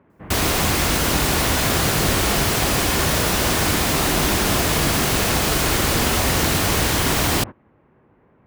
Some sea-sounds I recorded for a surfmovie. Recorded in Morocco